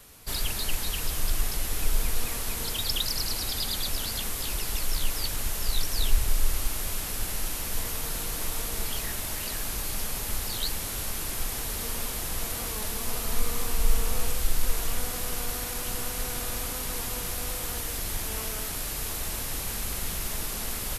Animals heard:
Eurasian Skylark